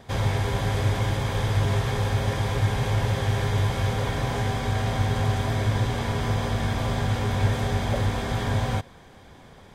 Machine,engine running - Boiler firing up
My home gas boiler firing up and heating the house. Sounds rather like an engine or a spaceship
Recorded on Zoom H6 with inbuilt XY mic
boiler, domestic, firing, gas, loud, machine, noise, running, up